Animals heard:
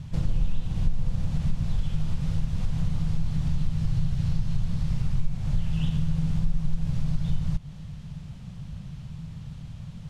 Ovenbird, Red-eyed Vireo